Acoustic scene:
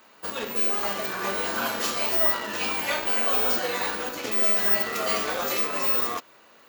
cafe